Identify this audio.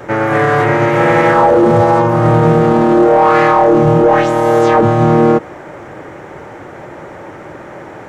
Weird synth chord
Synthesizer with heavy saturation and sweeping eq.
sweep, synthesizer